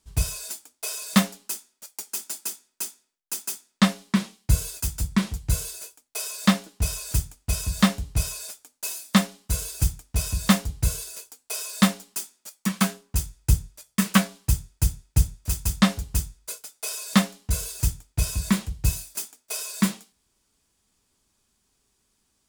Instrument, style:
drum kit, hiphop